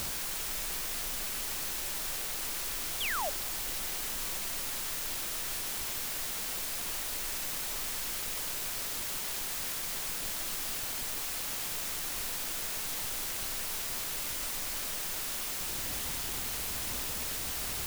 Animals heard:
Ovenbird, Red-eyed Vireo